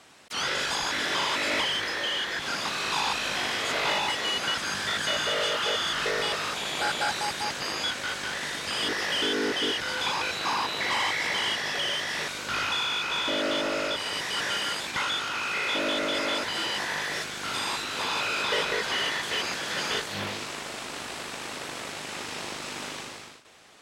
Slow several Morse stations in the short-wave.
electronic, morse, noise, radio, shortwave, static